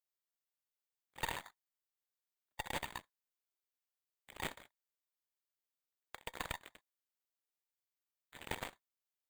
Dice (6) in cup in hand
The name describes what it is: eg. Dice (3) in cup on table = Three dice are put in a cup which stands on a table.
The sounds were all recorded by me and were to be used in a video game, but I don't think they were ever used, so here they are. Take them! Use them!
game, foley, yatzy, die, dice